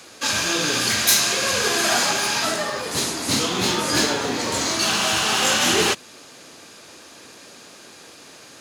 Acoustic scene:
cafe